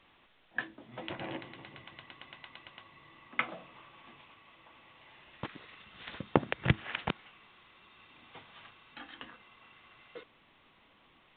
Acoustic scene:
kitchen